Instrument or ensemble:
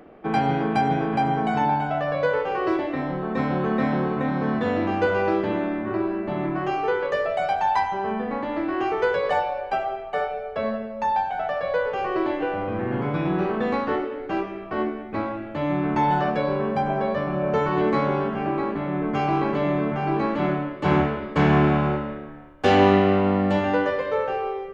solo piano